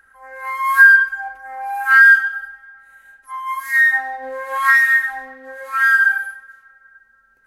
Flute Play C - 13
Recording of a Flute improvising with the note C
Acoustic, Flute, Instruments